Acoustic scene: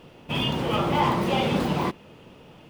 subway station